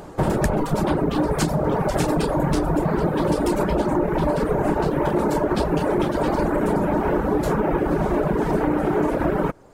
Rumble in the office. Construction works behind the wall. Guys, here you can hear how we are heroically works in the roar.
Recorded: 2012-10-30.
AB-stereo
city, din, keyboard, noise, office, roar, rumble, thunder, work